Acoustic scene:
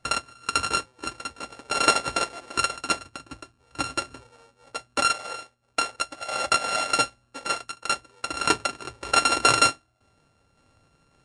kitchen